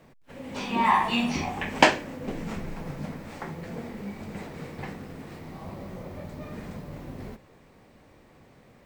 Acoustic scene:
elevator